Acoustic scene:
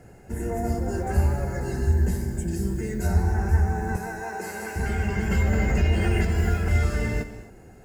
car